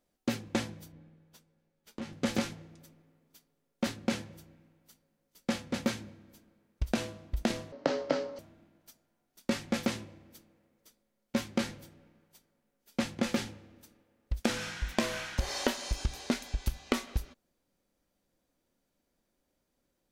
bateria alfil 2
Progressive Heavy Rock. It is my drumset (Pearl) recorded with a multi-track soundcard with different mics, AKG112, Shure57..., small hardwalled room. Processed with Logic Pro 8 —I added some Reverb—.
ride, drums, pearl, plates, progressive